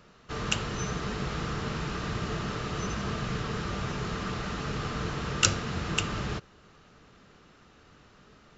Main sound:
valve